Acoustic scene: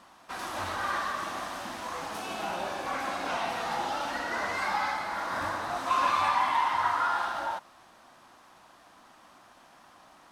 crowded indoor